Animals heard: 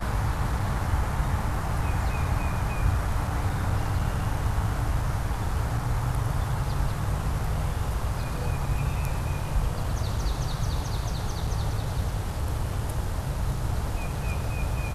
Swamp Sparrow, Tufted Titmouse